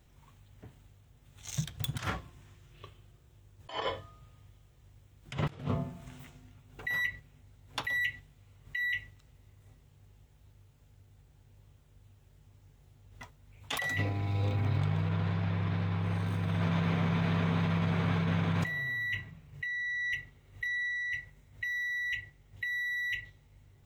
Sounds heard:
cutlery dishes, microwave, running water